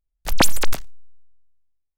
Attack Zound-191
A variation on "Attack Zound-190". This sound was created using the Waldorf Attack VSTi within Cubase SX.